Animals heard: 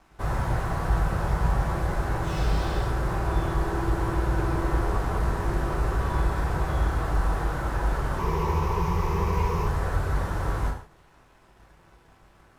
Blue Jay, Gray Catbird